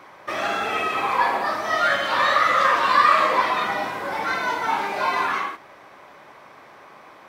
school children playing
Children in the distance playing in city schoolyard in the early morning with general light background traffic and building ambiance. Recorded in downtown Oaxaca, Mexico 2014.
child, children, city, games, kid, kids, kindergarten, morning, play, playground, playing, school-yard, scream, screaming, shouting, yell, yelling